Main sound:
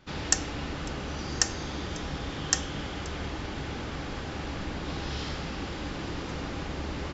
valve